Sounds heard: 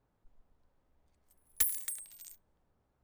coin (dropping), domestic sounds and home sounds